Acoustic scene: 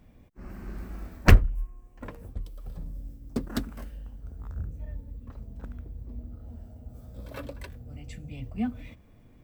car